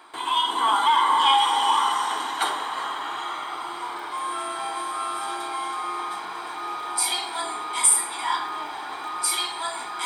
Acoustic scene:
subway